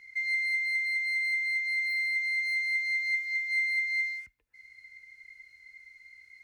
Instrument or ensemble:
harmonica-hohner-special